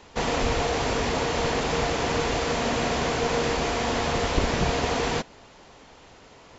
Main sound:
fan